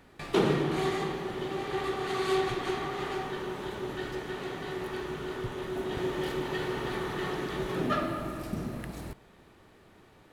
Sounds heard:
mechanisms